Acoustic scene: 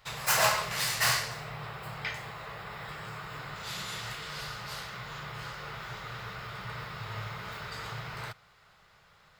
elevator